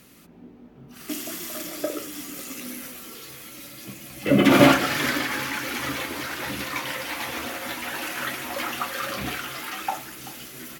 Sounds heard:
running water, toilet flushing